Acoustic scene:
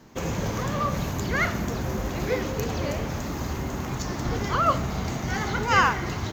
park